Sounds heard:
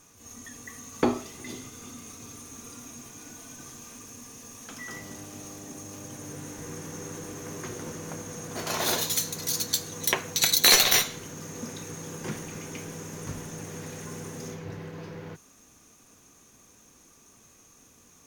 cutlery dishes, microwave, running water